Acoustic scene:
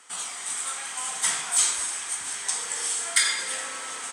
cafe